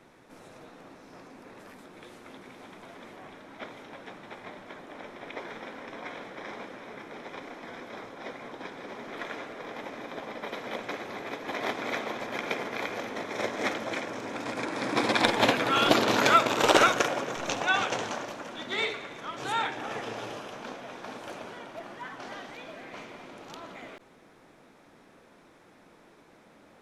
JBF Buggy Race 1 (with crowd)
A buggy approaches and departs with a small encouraging crowd.